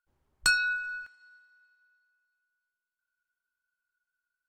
F#5note (Glass)
Water glass struck by chopstick. Notes were created by adding and subtracting water. Recorded on Avatone CV-12 into Garageband; compression, EQ and reverb added.